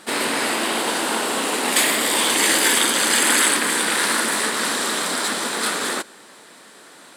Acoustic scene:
residential area